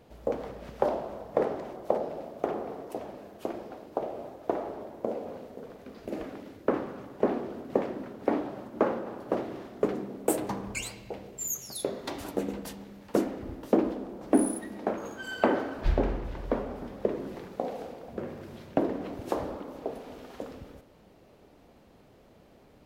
Girl walking using high-heeled shoes.